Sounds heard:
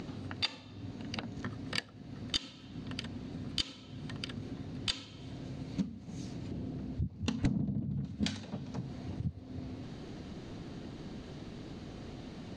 door open close, light switch